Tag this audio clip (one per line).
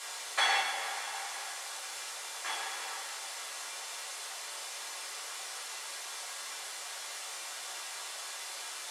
Surround
Doors
ATMOS
Jail